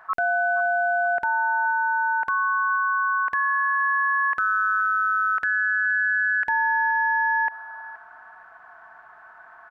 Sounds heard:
telephone, alarm